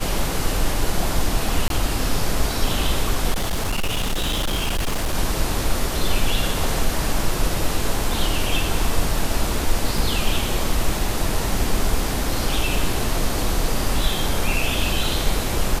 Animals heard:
Red-eyed Vireo, Scarlet Tanager